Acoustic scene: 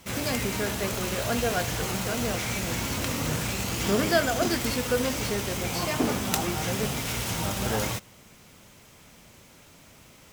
restaurant